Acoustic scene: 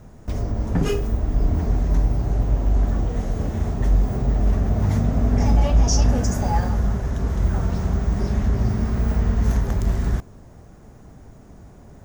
bus